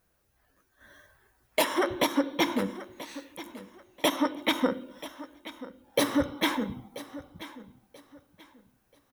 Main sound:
cough